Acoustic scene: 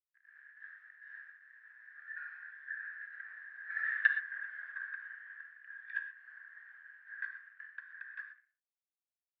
restaurant